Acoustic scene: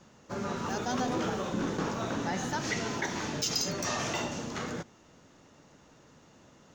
crowded indoor